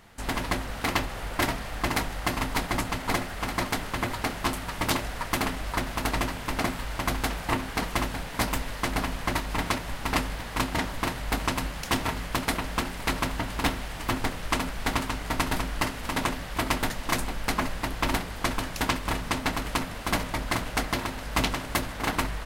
Rain and gutter dripping
Rain and run off from a gutter.